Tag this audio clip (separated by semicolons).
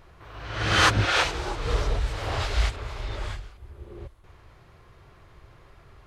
diizzy; turn; UPF-CS14; campus-upf